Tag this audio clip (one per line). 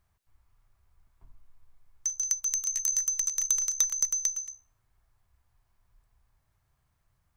Bell
ringing
ring